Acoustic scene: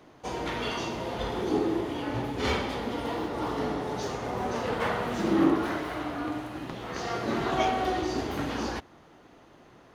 restaurant